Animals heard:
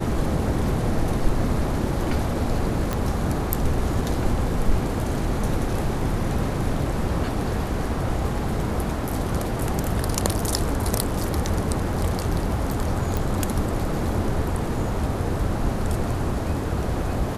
Brown Creeper